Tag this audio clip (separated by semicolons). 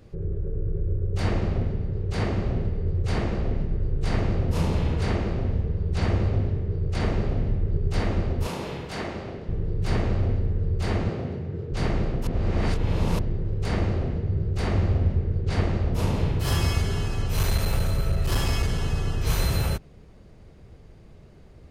horror; fearful; God; evil; Impending-doom; devil; demon; scary; sinister; phantom; Sacrifice; hell; nightmare; fear; Thriller; Halloween; haunted